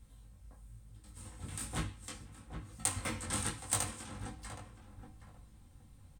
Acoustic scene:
kitchen